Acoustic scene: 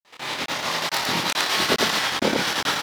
residential area